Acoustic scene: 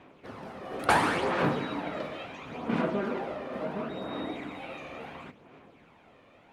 subway station